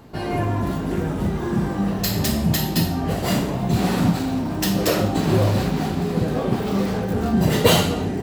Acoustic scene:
cafe